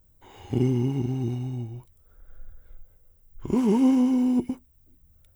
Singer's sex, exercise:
male, long tones